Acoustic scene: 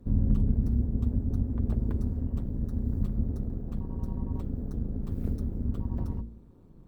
car